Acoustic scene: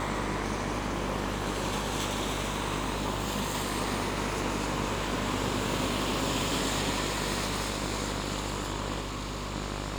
street